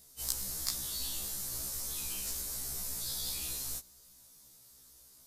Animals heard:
Red-eyed Vireo